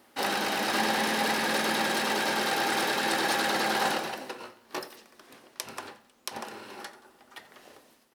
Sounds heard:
engine, mechanisms